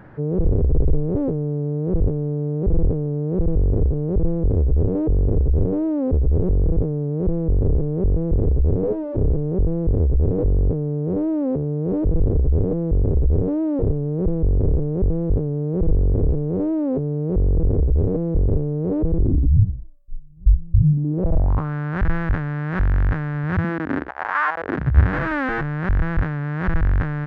Kamioooka Modular Insanity 1
For those of us without the money and/or the space to have a modular synth, Kamioooka is one of the free VST alternatives.
The modules are fairly simple, the onboard effects are basic. The modules you get are a multimode analogue-style oscillator, ADSR envelope, LFO, multimode filter, Voltage controlled amplifier, sequencer and a utilities module.
Surprisingly, the amount of combinations, internal modulation and madness that can be generated is still insane!
Here is a little modular synth doodling dedicated to my friend gis_sweden.
Only one sine oscillator, feedding back (and syncinc) with itself, along with some filter and LFO modules.